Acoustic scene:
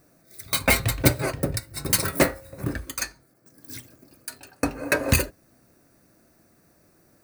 kitchen